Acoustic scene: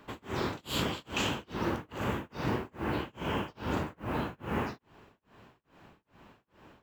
residential area